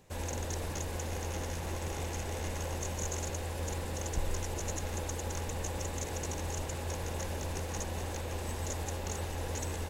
Laptop hard drive noise, dell N5040
Recorded using the internal microphone of a dell n-5040, I managed to capture the sounds of the hard drive noise this machine makes, as well as some fan noise.
5400-rpm, dell, drive, fan, hard, hum, humming, internal, laptop, machine, motor, noise, storage